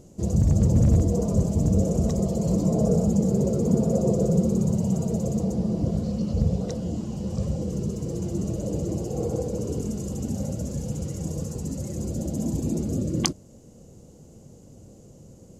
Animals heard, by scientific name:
Tettigettalna argentata